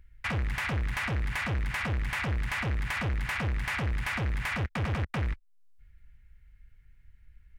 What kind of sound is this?
xKicks - Hummer
There are plenty of new xKicks still sitting on my computer here… and i mean tens of thousands of now-HQ distorted kicks just waiting to be released for free.
bass-drum, drum, hardcore, kick, distortion, hardstyle, distorted, techno, kickdrum, bass, bassdrum, gabber, beat, hard